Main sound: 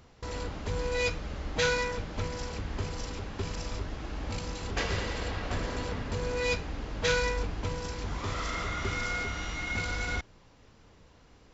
slide rail